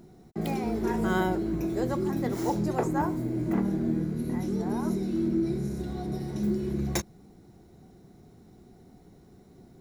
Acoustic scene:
restaurant